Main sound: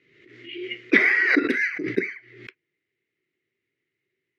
cough